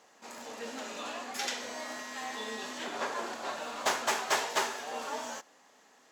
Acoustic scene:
cafe